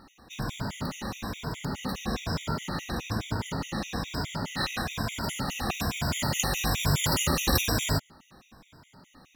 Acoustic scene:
street